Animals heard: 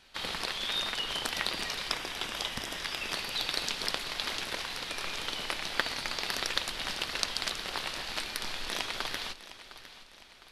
Apapane